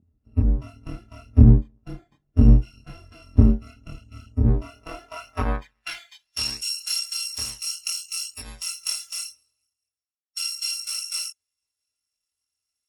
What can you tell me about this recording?
synth loop
Another loop! :D have fun (created with Fl studio mobile)
drums, dubstep, happy, loop, synth, synthesizer